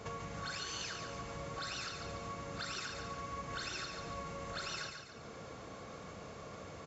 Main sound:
slide rail